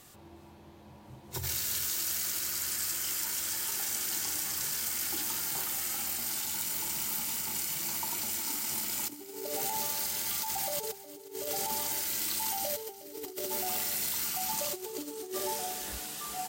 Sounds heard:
phone ringing, running water